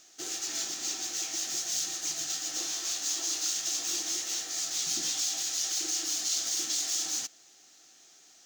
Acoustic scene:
restroom